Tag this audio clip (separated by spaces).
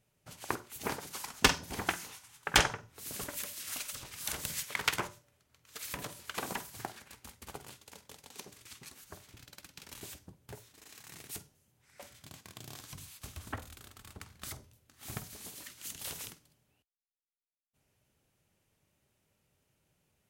book gentle handling light page paper script